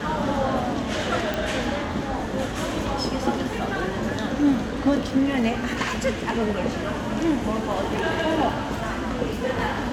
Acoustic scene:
crowded indoor